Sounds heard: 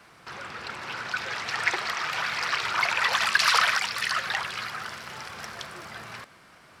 waves and surf, ocean, water